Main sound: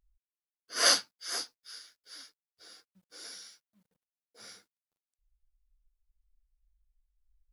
sniff